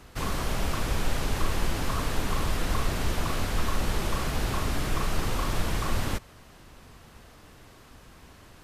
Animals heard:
Eastern Chipmunk